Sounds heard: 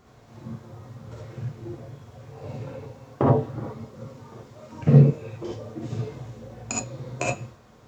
cutlery dishes